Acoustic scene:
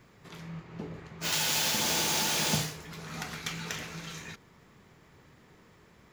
restroom